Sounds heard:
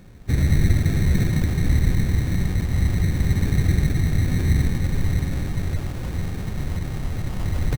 thunder, thunderstorm